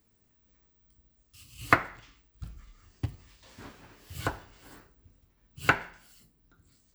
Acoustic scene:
kitchen